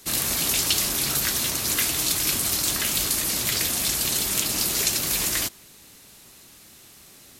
One minute of rain.
weather, raining